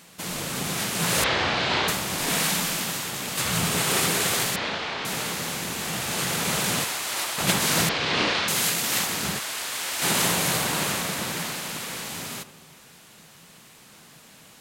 Waves crashing against a seawall at the Jupiter Reef club in Jupiter Florida after a storm. Recorded with XY mics on a ZOOM H6
Zoom-H6, beach, beach-surf, beach-waves, crashing-surf, crashing-waves, seawall, splashing-waves, storm, surf, waves